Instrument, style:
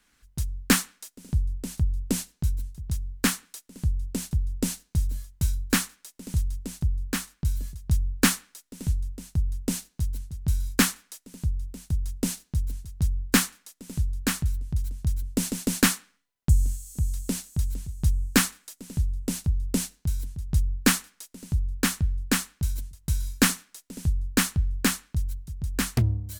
drum kit, funk